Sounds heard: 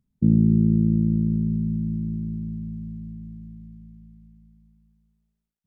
bass guitar, guitar, plucked string instrument, musical instrument, music